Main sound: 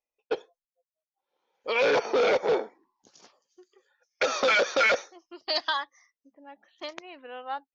cough